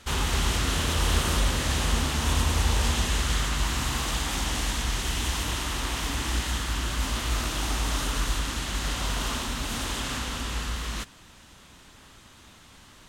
Loud traffic on wet 6-lane street, cars are starting and stopping when lights turn red/green
Lots of cars are passing the microphone from side to side on a wet 6 lane street. with nearby traffic lights turn red or green they start or stop.
Recorded with a ~30cm AB pair of Neumann KM183 Microphones on a Zoom H4.
fast, road, city, passing, cars, traffic, rain, streetlights, street, hamburg, horns, loud, wet